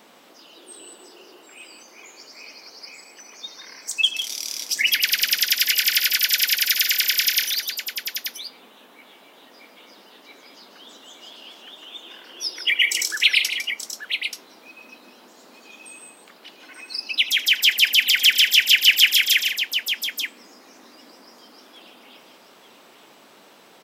Nightingale in full song. Recorded on the morning of the 6th May 2017. Some wind noise. The recording was made at Wrabness in Essex. The recorder is an Olympus LS-14 with a Sennheiser MKE300 microphone on a tripod. Though I use Audacity for editing, this recording has not been altered.